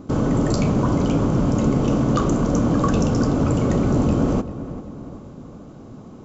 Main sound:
pump